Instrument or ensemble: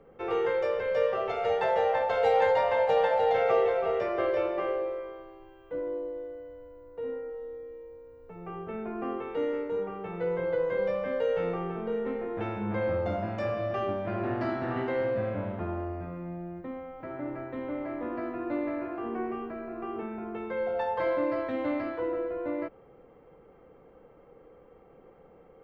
solo piano